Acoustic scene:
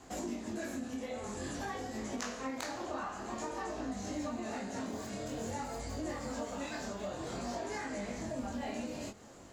crowded indoor